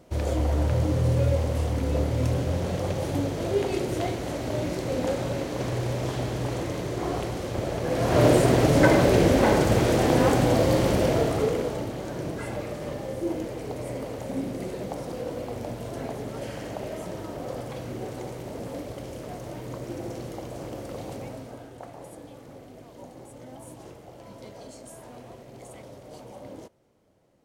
Sveitsi, aukio kaupungissa / Switzerland, a square in a small town, footsteps, some people, distant hum of voices and a fountain
Pikkukaupungin toriaukio. Kaikuvaa, hieman etäistä sorinaa, välillä lähempänä puhetta ja askeleita, vaimeaa suihkulähteen solinaa.
Paikka/Place: Sveitsi / Switzerland / Luzern
Aika/Date: 01.01.1991